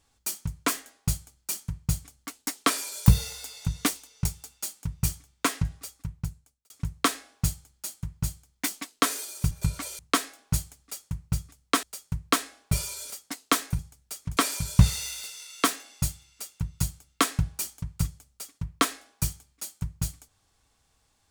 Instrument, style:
drum kit, hiphop